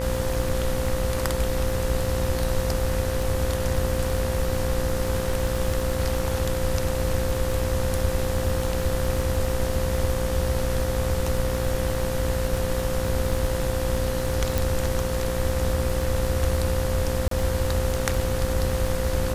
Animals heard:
Black-throated Blue Warbler